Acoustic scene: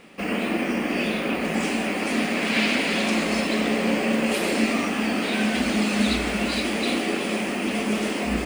park